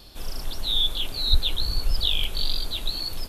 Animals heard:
Eurasian Skylark